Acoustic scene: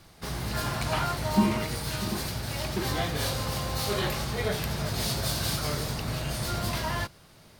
restaurant